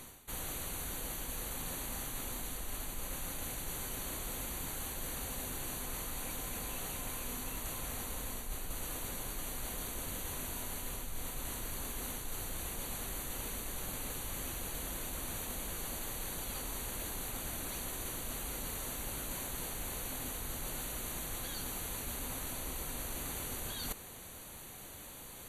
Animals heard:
Hawaii Amakihi